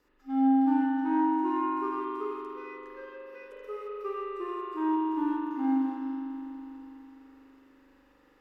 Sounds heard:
wind instrument and woodwind instrument, musical instrument, music